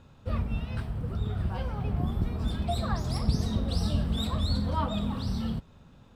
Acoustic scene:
park